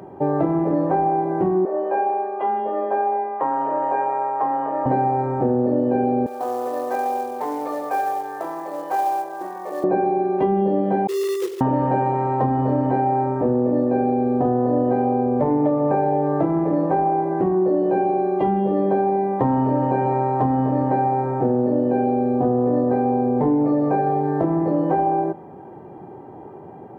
Piano loops 055 octave long loop 120 bpm
120, 120bpm, bpm, free, loop, Piano, pianomusic, reverb